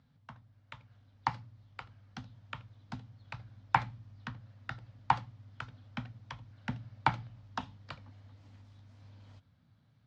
TYPING TINY
Slow typing on a MacBook Pro, clear and simple.